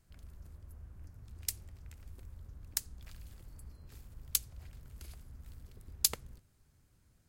Breaking little pieces of wood
Breaking little wood pieces at Porto's Parque da Cidade.
cam, ulp, ulp-cam, wood